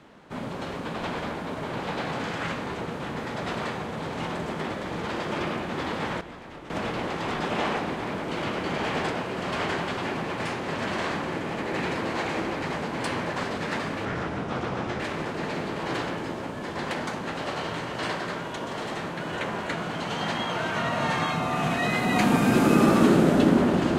The sounds of a big steel roller coaster.